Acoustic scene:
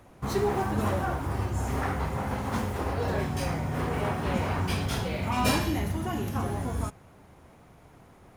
restaurant